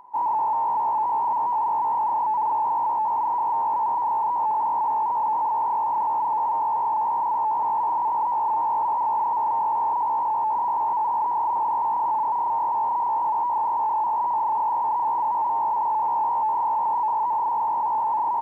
Various recordings of different data transmissions over shortwave or HF radio frequencies.
radio, shortwave